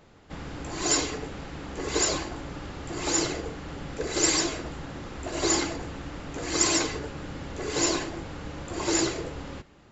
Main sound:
slide rail